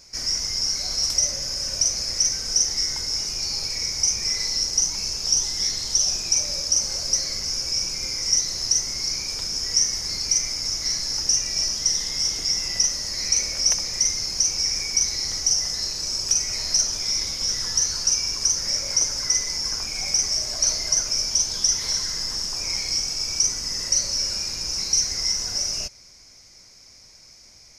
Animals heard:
Black-tailed Trogon, Dusky-capped Greenlet, Hauxwell's Thrush, Long-billed Woodcreeper, Plumbeous Pigeon, Thrush-like Wren